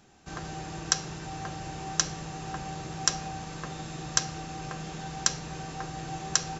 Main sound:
valve